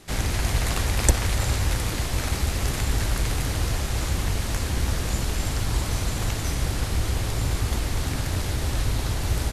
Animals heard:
unidentified bird